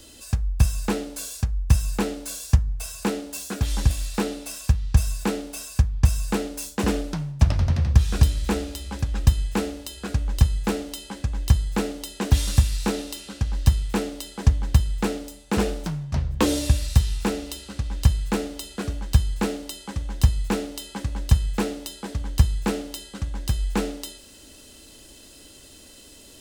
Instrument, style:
drum kit, jazz